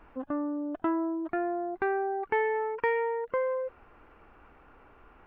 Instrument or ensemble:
electric guitar